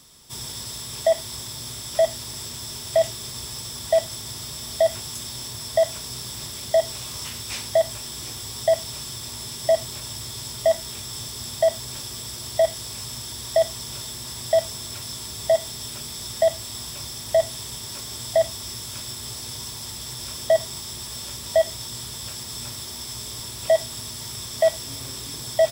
Pulse Monitor with Oxygen noise
hopsital, pulse, oxygen